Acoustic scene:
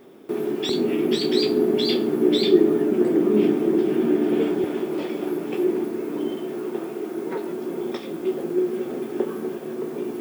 park